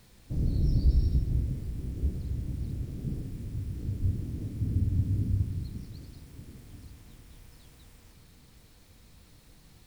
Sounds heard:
thunder, thunderstorm